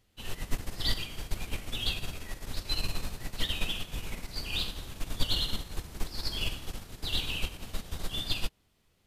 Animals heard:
Red-eyed Vireo